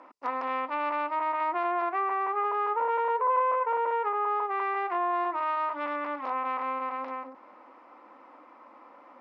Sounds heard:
trumpet, brass instrument, musical instrument, music